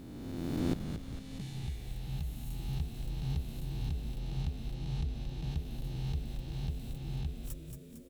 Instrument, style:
drum kit, afrocuban